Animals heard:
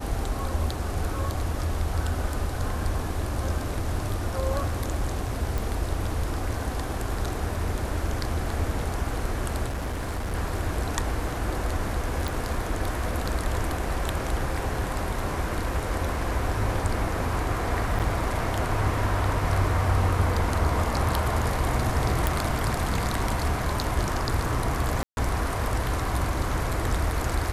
Canada Goose